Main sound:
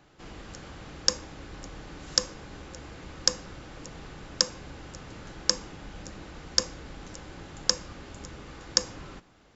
valve